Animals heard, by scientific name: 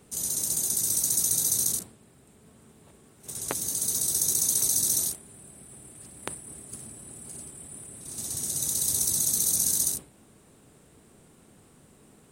Chorthippus biguttulus